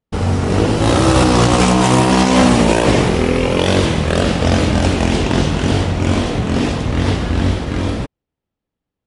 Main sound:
motorcycle